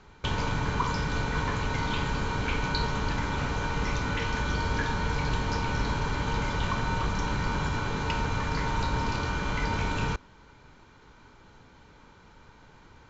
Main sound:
pump